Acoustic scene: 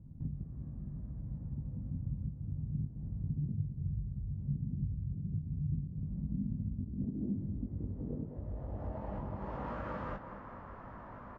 street